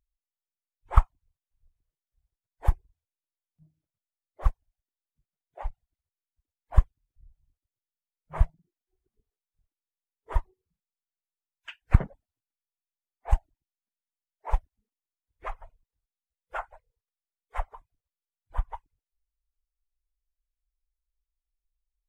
Just some basic swishes that I made with a fresh apple tree branch.